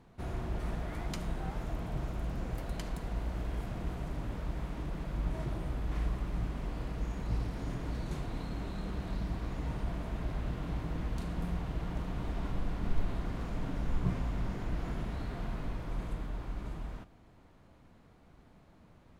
0383 Ambience Olympic Park
Bicycle, ambulance, police, footsteps, voices birds at Olympic Park.
20120723
ambulance, bicycle, birds, field-recording, horn, korea, police, seoul